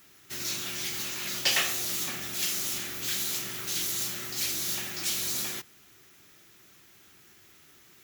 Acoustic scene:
restroom